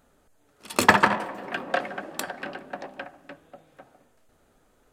soccer table balls
This file was recorded in campus poblenou of Pompeu Fabra University specifically in the soccer table of the caffetery. The sound was recorded after pressing the balls button.
balls, campus-upf, soccer, table, UPF-CS13